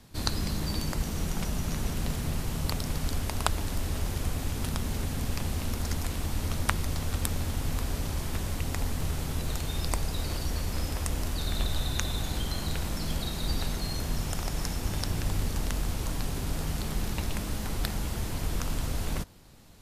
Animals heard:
Winter Wren